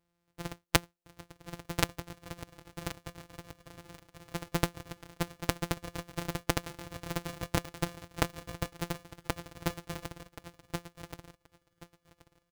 015 - Regular Keyboard.L
Sound of a keyboard while typing.
computer, key, keyboard, keys, keystroke, office, pc, type, typewriter, typing